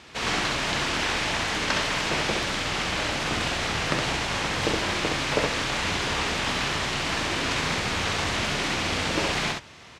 Rain-OC818
Recording of a light rain in a garden, with Nagra EMP preamp, Nagra VI recorder and Austrian Audio OC818 microphones in ORTF